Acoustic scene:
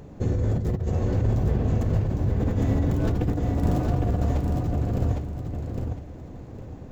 bus